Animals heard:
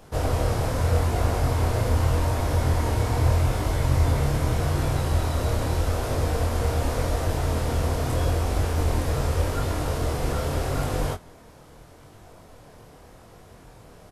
American Crow